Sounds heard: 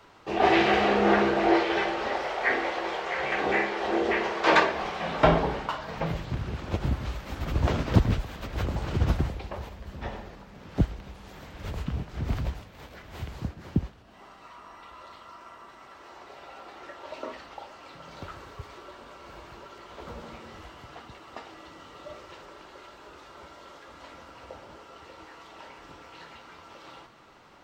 door open close, light switch, running water, toilet flushing